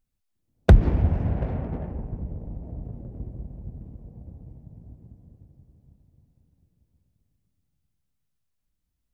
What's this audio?
huge explosion in distance
Made in ableton live. Layered together out of various explosions sounds and a kick drum. One sound layer ran through a guitar amp for distortion. Low-fi-ish.
dynamite, firearm, grenade, detonation, explosion, explode, war, military, battle, explosive, bomb